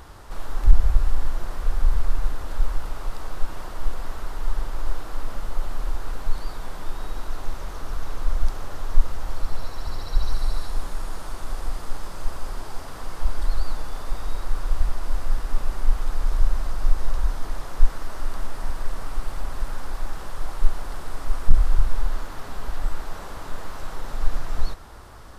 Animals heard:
Chipping Sparrow, Eastern Wood pewee, Pine Warbler